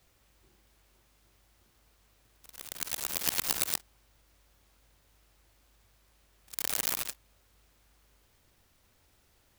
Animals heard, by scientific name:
Pseudochorthippus parallelus